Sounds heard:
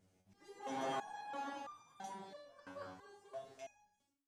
crowd, laughter, human group actions, human voice